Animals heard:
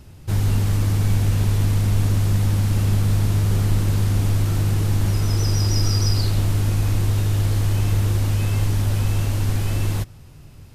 Hermit Thrush, Red-breasted Nuthatch, Yellow-rumped Warbler